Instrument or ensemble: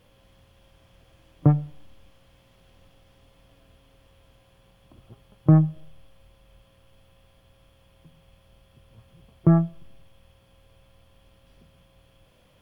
electric guitar